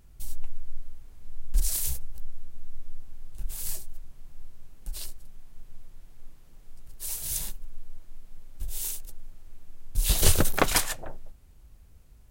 Paper Manipulation On Glass
Recorded on an SD 702 with an SM81 and a cheap akg SDC can't remember which one just wanted variety. Not intended as a stereo recording just 2 mic options.
No EQ not low end roll off so it has a rich low end that you can tame to taste.
Class-table-top, leaf, page, Paper, Shuffle